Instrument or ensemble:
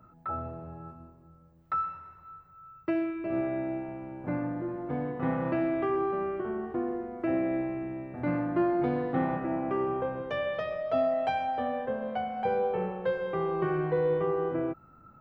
solo piano